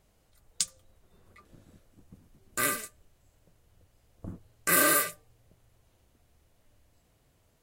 Fart Sound effect | Diarrhea Sound
Fart Sound
These sound is the real sound of some one going through a wet fart while having diarrhea.
Enjoy guys.
Please remember to give me some feet back. Thanks!!
Diarrhea, wet-fart, Fart-sound, Fart